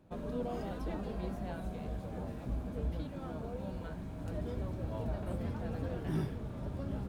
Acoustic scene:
subway